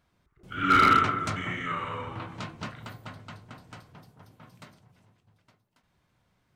let me out 1
This is a sound I done for a game, a demonic voice with banging calling to be let out. Anyone can use my sounds, it would be nice to hear from you, although I know leaving messages can be a pain so I forgive you if you don't lol.
Horror, Trapped, Banging, Monster, demonic, Scary